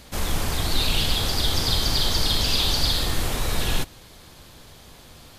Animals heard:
Hermit Thrush, Ovenbird, Red-eyed Vireo